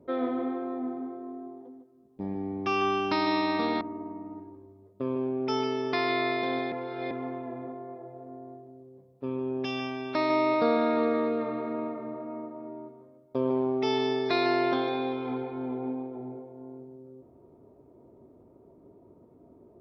Floyd Filtertron CG stuff
playing around with the C and G chords on a nice clean, heavy reverb and delay setting. Moody and relaxing